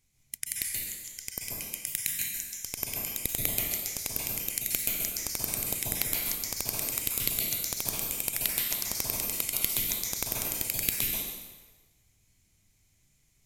A stereo recording of the ratchet on a Carpenters Brace (As in bit and brace). Zoom H2 front on-board mics.